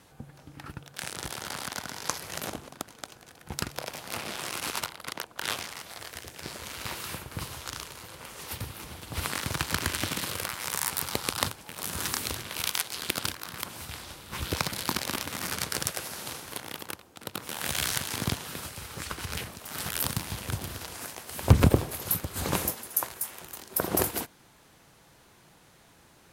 Scrunching the collar of my sweet leatha bomber jacket for some stretching/straining sounds. Also flapped it around a bit, apologies for the peaks in that part.
Recorded on Sony PCM-D50
clothes, scrunch, medieval, rustle, clothing, stretch, leather, squeak, jacket, flap